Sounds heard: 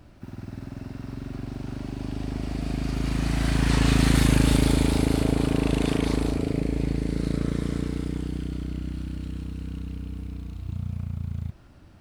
motorcycle, motor vehicle (road), vehicle